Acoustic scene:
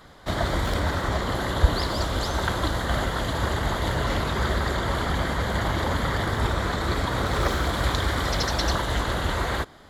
park